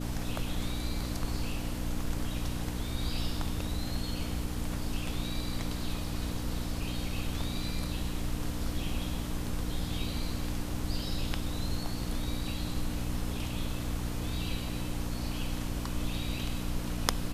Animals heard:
Eastern Wood pewee, Hermit Thrush, Red-eyed Vireo